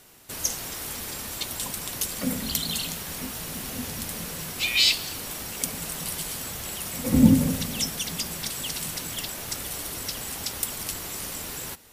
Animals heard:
Brown-tailed Chat, Fork-tailed Drongo